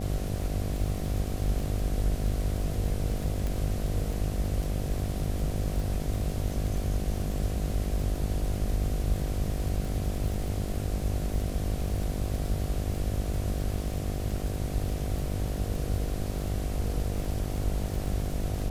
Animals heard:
Blackburnian Warbler, Mourning Dove